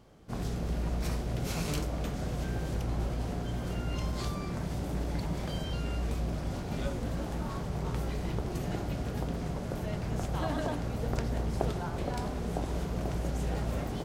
Karlsplatz 2b Ubahn Einf
Recording from "Karlsplatz" in vienna.
field-recording, people, vienna, karlsplatz